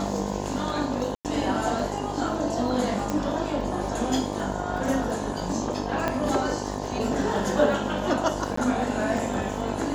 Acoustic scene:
restaurant